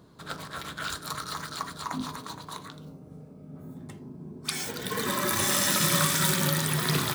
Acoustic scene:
restroom